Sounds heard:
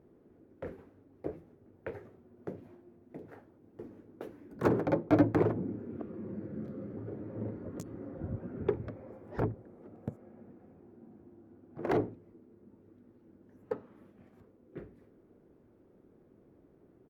footsteps, window open close